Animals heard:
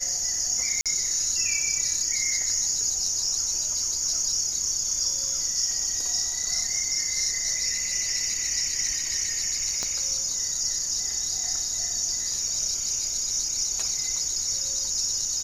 Goeldi's Antbird, Gray-fronted Dove, Hauxwell's Thrush, Plumbeous Antbird, Plumbeous Pigeon, Rufous-fronted Antthrush, Thrush-like Wren, unidentified bird